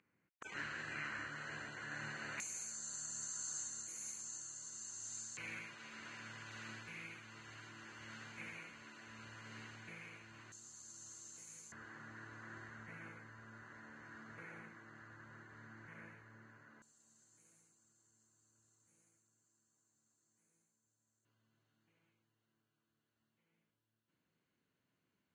voice drone
strange vocal effect
drone, vocals, voice